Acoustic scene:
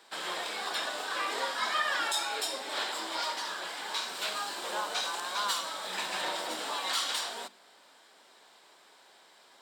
restaurant